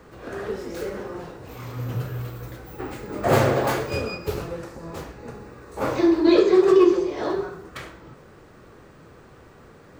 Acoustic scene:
cafe